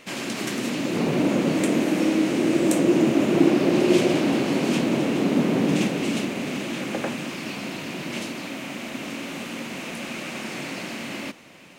20160416 wind.gust.door.01
Gusty wind knocks at door, Audiotechnica BP4025, Shure FP24 preamp, PCM-M10 recorder. Recorded near La Macera (Valencia de Alcantara, Caceres, Spain)
knock, howling, wind, ambiance, dreary, storm, gusty, field-recording, dark, bang, sinister, nature